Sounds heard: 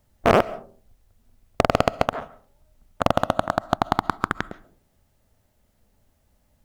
fart